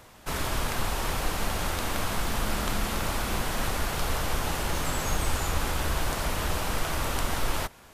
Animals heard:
Blackburnian Warbler